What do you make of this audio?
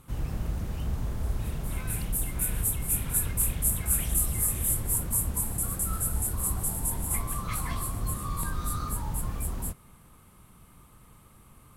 Newport Lakes, summer morning
A summer morning field recording at Newport Lakes Reserve, a former bluestone quarry and rubbish tip in the Western Melbourne suburb of Newport. The area is now a vast suburban park with a native nursery and twin human-made lakes, popular with many species of birds and people.
This recording was made using a Sony PCM-M10 recorder's built-in omnidirectional stereo microphones.
It was taken on January 15 2011 at 8.30am, on unceded Boon Wurrung land, part of the Eastern Kulin nations. I acknowledge the sovereignty of the traditional owners and pay my respects to their elders and all First Nations people.
ambiance, ambience, atmos, australia, birds, boon-wurrung, field-recording, insects, melbourne, naarm, nature, newport, newport-lakes